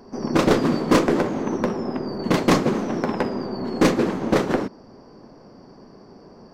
Chinese Fireworks - New Year Celebration
Lunar New Year Eve is the craziest night in China. The start of the Spring Festival could sound like the trumpets of armageddon to foreigners. Any kind of firecracker or pyrotechnic is used for anyone in every corner all around the country. The government allows everything, except long range missiles -I'm exaggerating here-, but considering you have 1,500 billions of partygoers, many of them heavily intoxicated with baijiu, in cities like Beijing where I recorded this, 2 hours before the midnight and then during the incredible loud first minutes of the new year -this 2017, the celebrations began on January 27- you are compelled to remember who were the inventors of the gunpowder and the firecrackers. Recorded with a ZOOM H2, I edited 8:29 minutes of explosions; in this segment, you will hear far away aerial bombs and very close salutes.